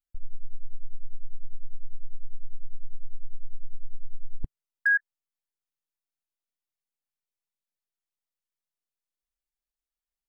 Simulated logitech h600 wireless headset pairing sequence. I got these at a best buy nearest me. It's a decent headset.
beep, bleep, buzz, click, computer, digital, electronic, headphones, headset, ping, wireless